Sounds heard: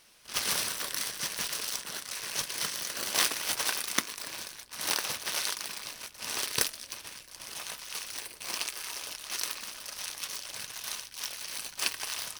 crumpling and crinkling